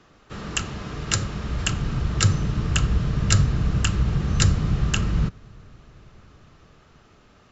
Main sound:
valve